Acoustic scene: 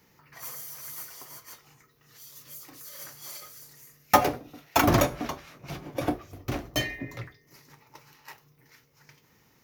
kitchen